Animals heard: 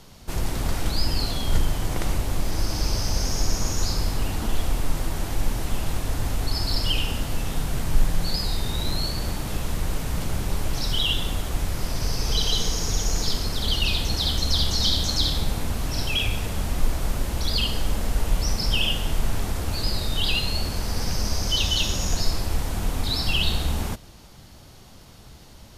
Eastern Wood pewee, Northern Parula, Ovenbird, Red-eyed Vireo